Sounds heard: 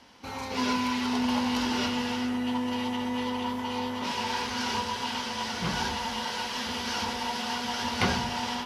coffee machine